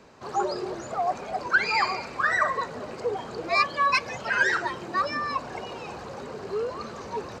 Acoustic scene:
park